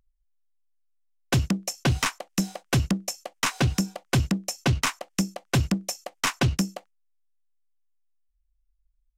halfstep171bpm
I made this beat in Ableton Live. It's half-step drum and bass.